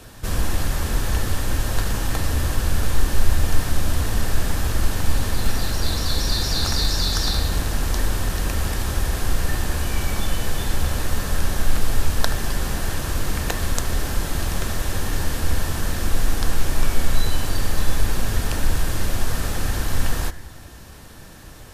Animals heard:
Hermit Thrush, Ovenbird